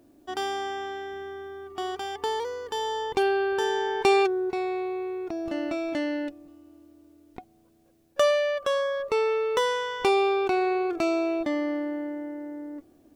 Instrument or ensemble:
acoustic guitar